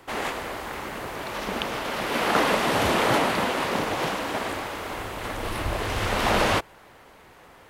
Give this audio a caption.
Baltic Sea - Kolka, Latvia
Recorded in Latvia, Kolka at Ēvažu stāvkrasts in late summer 2015. XY stereo recording with mics placed around 50 meters from the water.